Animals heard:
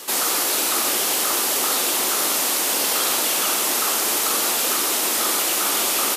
Unknown Mammal